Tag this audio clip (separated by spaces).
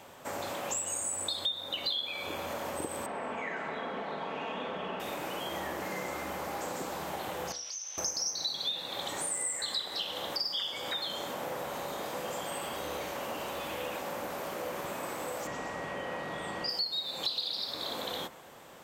birds canyon field rjecina